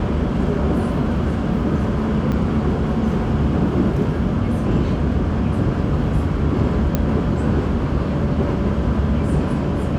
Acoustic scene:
subway